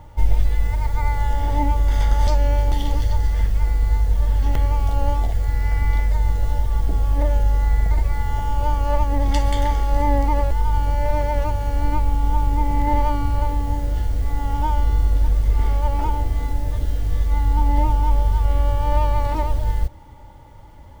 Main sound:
mosquito